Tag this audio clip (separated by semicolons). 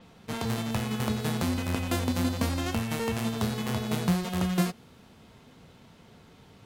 180; stupid; loop